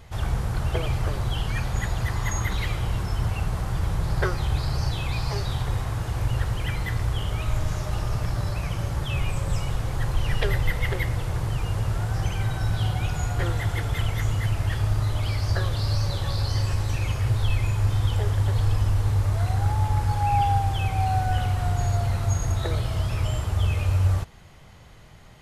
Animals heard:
American Robin, Common Yellowthroat, Song Sparrow